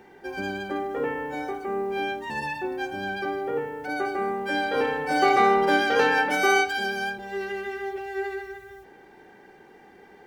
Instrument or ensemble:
accompanied violin